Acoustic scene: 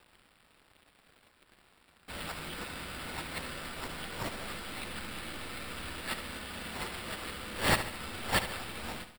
kitchen